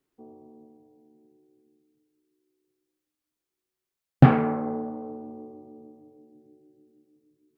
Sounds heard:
drum, percussion, musical instrument, music